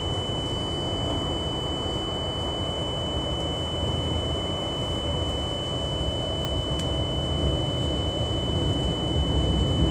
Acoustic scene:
subway